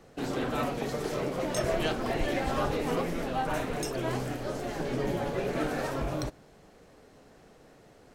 Crowded Bar - Ambient Loop
An ambient loop I created. Will loop seamlessly.
Ambience, Bar, Busy, Crowd, Drinks, Glasses, Large, Noisy, People, Restaurant